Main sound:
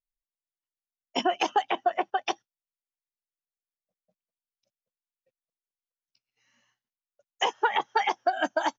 cough